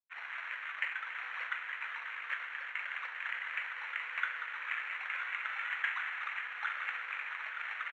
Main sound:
pump